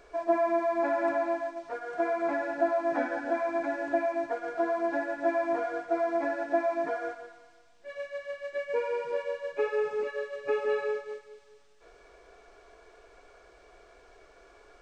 Suitable for a scene of one person concerned about another.
idoneo para una escena de una persona preocupada por otra
concert, scared, thinking